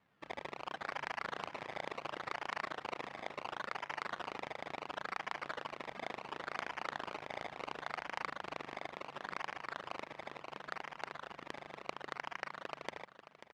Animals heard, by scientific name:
Odontura glabricauda